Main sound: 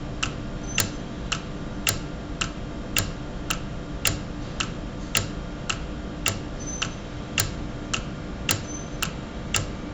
valve